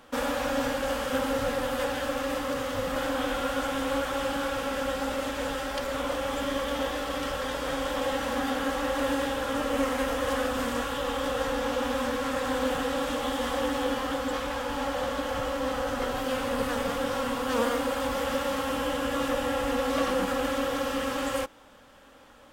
A Swarm of bees flying around flowers and food, we can hear some farm animals.
bees, bee, buzzing, swarm